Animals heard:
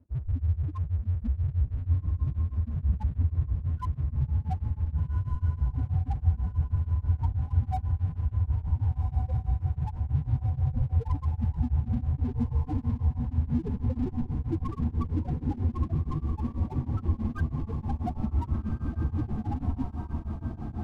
Song Sparrow